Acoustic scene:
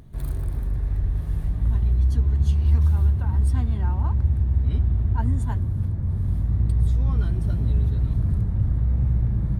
car